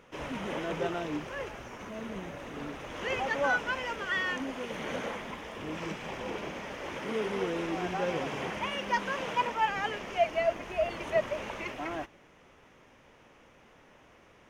dec2016 fishermen Kenya Turkana Todonyang
ambients, fishermen near Turkana lake, Kenya, Africa
Fishermen, Kenya, Turkana